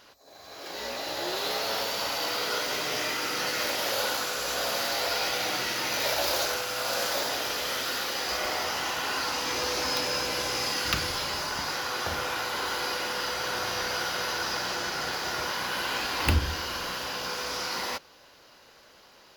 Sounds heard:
vacuum cleaner, window open close